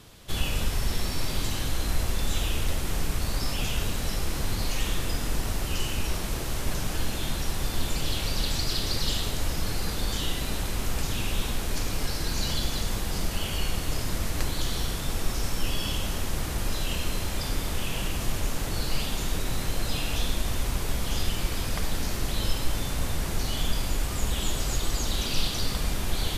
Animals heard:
Black-and-white Warbler, Black-capped Chickadee, Black-throated Green Warbler, Chestnut-sided Warbler, Eastern Wood pewee, Ovenbird, Red-eyed Vireo